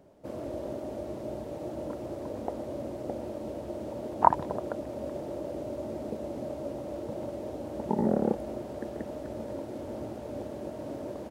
Some quiet gurgling/bubbling/other words here. How do I description please help. Not sure why this one is so noisy.